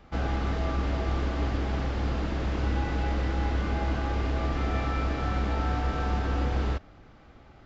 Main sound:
fan